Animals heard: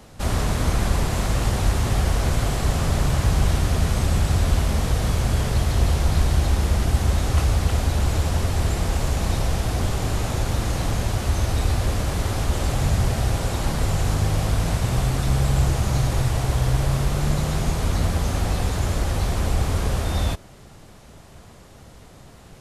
Blue Jay